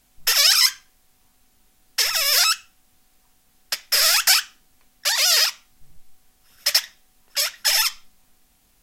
Uncut takes of multiple squeaks from my microphone protective tube. There's some different sounding squeaks in this lot which I didn't edit down into shorter files; not quite what I needed at the time.
Recorded with NTG-3, SQN 4s, Zoom H4.